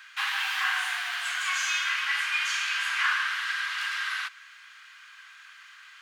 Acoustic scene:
subway station